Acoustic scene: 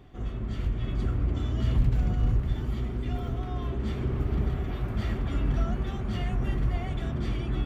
car